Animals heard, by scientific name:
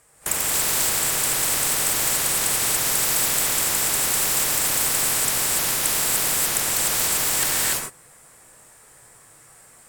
Decticus albifrons